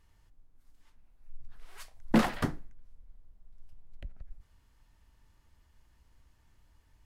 Books are falling down.